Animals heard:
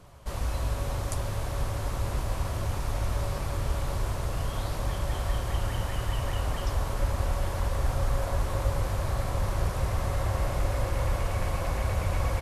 Northern Cardinal, unidentified bird